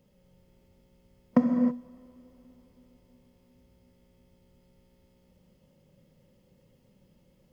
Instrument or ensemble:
electric guitar